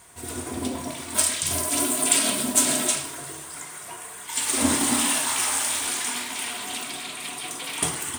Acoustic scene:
restroom